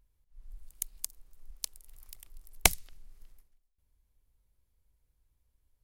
Twigs snapping
A recording of twigs being snapped in a quiet forest.
ambience, crackle, field-recording, forest, Nature, snap, snapping, tree, trees, twig, twigs